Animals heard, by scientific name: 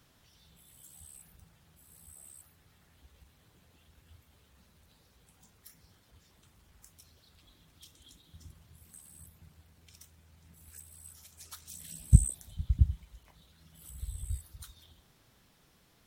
Pteronemobius heydenii